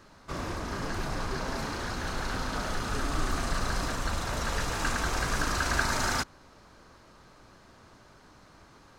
street calm +hissy throaty truck pull up and idle for a while Ouagadougou, Burkina Faso, Africa
Africa, calm, idle, street, truck